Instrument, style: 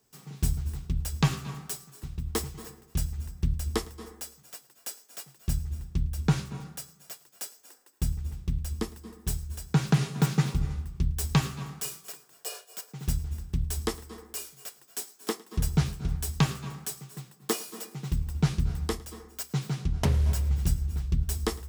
drum kit, funk